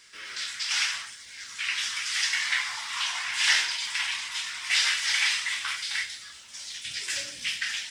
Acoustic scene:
restroom